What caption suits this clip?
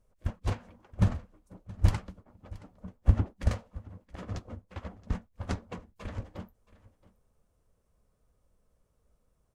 RAH Flapping Fabric 1
Recording #1 of my own shirt flapped, snapped, whipped, waved etc. If you pitch-shift this down (or slow it down) it can sound (IMO) indistinguishable from, say, a large flag or large sail being pulled and snapped in the wind.
This had recording noise removed, and silences auto-trimmed, with auto-regions from that trimming generated and saved in the file (handy for selecting a sound region easily or exporting regions as a lot of separate sounds).
flap, cloth, flag, whip, wave, boat, sail, fabric, slap, snap